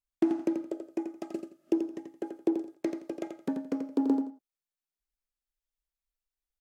JV bongo loops for ya 1!
Recorded with various dynamic mic (mostly 421 and sm58 with no head basket)
congatronics, loops, tribal